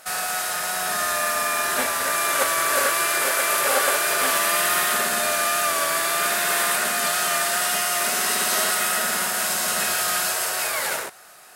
Chainsaw Stihl MSA 200 C
Cutting big piece of wood with the battery powered chainsaw from Stihl.
chainsaw, battery, battery-powered, electric, stihl, kettensaege, wood